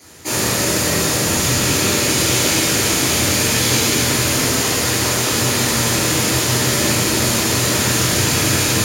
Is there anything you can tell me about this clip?
Dyson Hand Dryer
Dyson Commercial Bathroom Hand Dryer.
Bathroom, Blower, Dryer